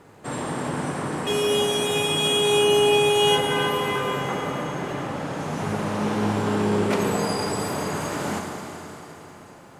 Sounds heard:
traffic noise and roadway noise, vehicle horn and car horn and honking, car, motor vehicle (road), vehicle, alarm